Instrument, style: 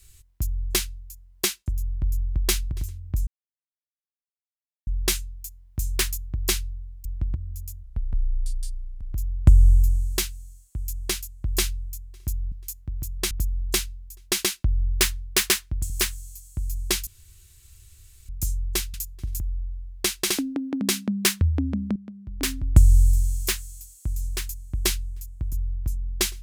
drum kit, rock